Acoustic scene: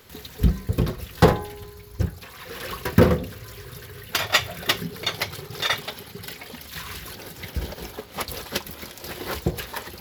kitchen